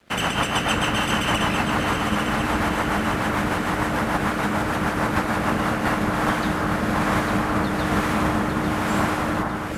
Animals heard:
American Goldfinch, Northern Flicker